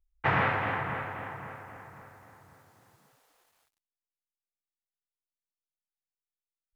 Gunshot in a big hallway
This is a little mixup I did to get the gunshot sound I wanted for a action video, hope you guys like it.
close, gun, handgun, pistol, shot